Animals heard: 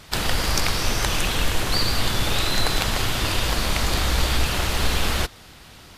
Black-throated Blue Warbler, Eastern Wood pewee, Ovenbird, Red-eyed Vireo